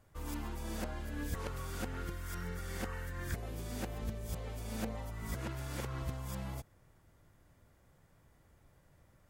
120bpm loop reversed
Extract from my old and unused record, then reversed and bars rearranged to match original position. Bass, drums, synth.
120 bpm, 4 bars, loops almost perfectly.
120bpm, loop